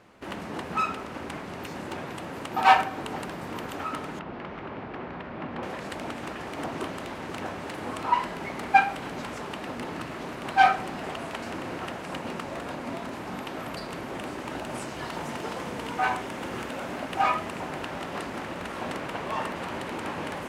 Screeching subway entrance escalator. You also hear the handle moving. Made me think of sounds in an abandoned industrial site. This is late night so not many people around anymore. Recorded with a Nagra Ares-M and the Nagra NM-MICS-II stereo mic.